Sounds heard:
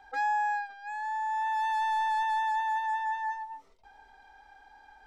wind instrument and woodwind instrument, musical instrument, music